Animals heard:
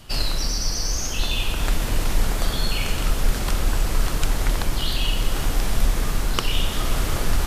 Black-throated Blue Warbler, Red-eyed Vireo